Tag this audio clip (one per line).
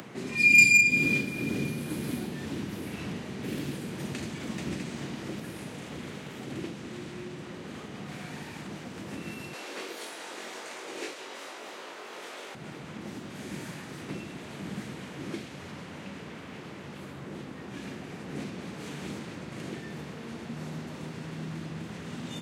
locomotive
train
metallic
metal
cityscape
field-recording